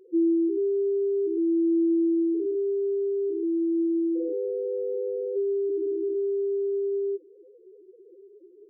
Serene Crystal Singing Bowls
Stereo recording of a crystal bowl session I had given in a park with a few birds chiming in here and there.